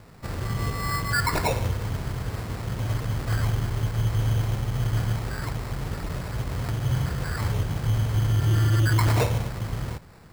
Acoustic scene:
park